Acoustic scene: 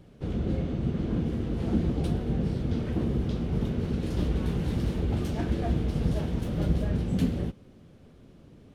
subway